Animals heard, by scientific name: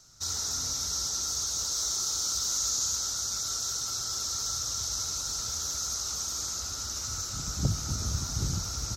Magicicada septendecim